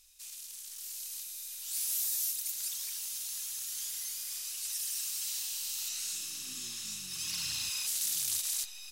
dark full drone with a light varying drone in the foreground; done with Native Instruments Reaktor and Adobe Audition